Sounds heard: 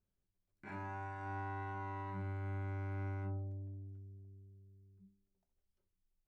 bowed string instrument, musical instrument, music